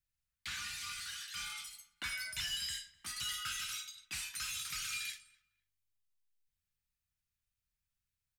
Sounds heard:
shatter, glass